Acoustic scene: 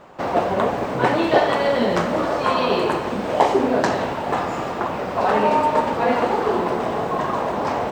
crowded indoor